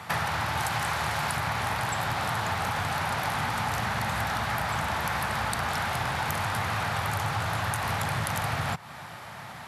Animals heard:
Tufted Titmouse